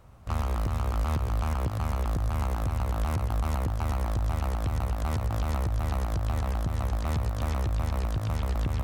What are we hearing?
calculus acid n kick 120bpm
more 120bpm beats and stuff i made from scratch in Live using midi instruments and the non sample based softsynth phoscyon to build up sounds from waves, then run them through compressors, distorters, destroyers, eqs, and textures.